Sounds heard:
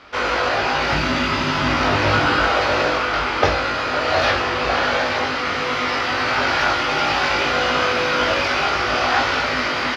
vacuum cleaner